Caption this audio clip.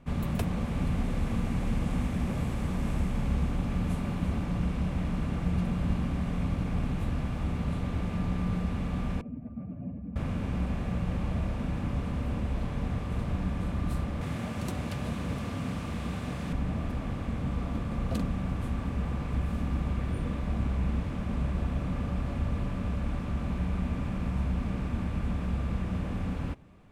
110801-cross the elba river by ferry
01.08.11: the second day of my research on truck drivers culture. the start the ferry on the Elba river (from Glückstadt to Wischhafen). Recording made inside the truck cab. Sounds of the ferry's engine, some talks, comments.
field-recording, people, voices